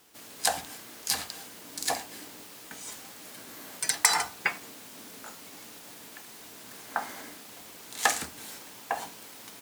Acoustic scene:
kitchen